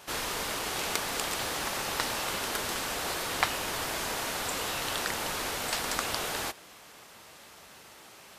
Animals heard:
Red-eyed Vireo